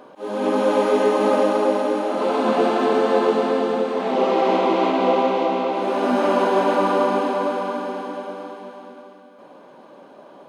Choir chords made in Fl Studio Sytrus. Chord Progression is A Minor, F, C, G.